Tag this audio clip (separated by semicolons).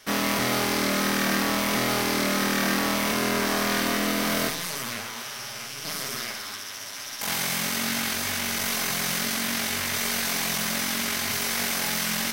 Feed-back; Messy; Noise